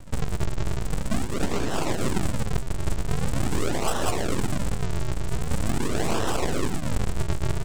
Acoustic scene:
cafe